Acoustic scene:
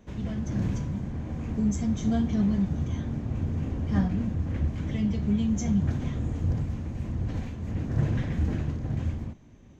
bus